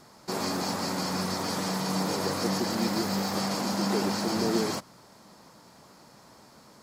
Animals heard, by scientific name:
Cicada orni